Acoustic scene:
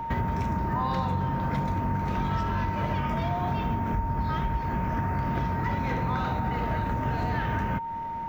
park